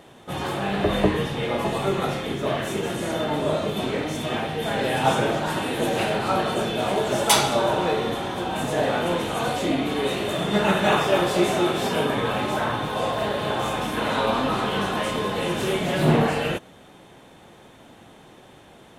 Ambience Coffee Shop 1
ambience, atmos, atmosphere, coffee, general-noise, shop